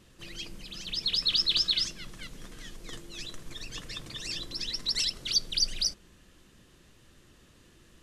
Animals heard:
Hawaii Amakihi